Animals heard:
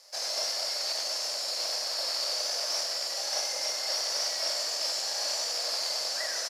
Black-faced Antthrush, Hauxwell's Thrush, Mealy Parrot, Screaming Piha, unidentified bird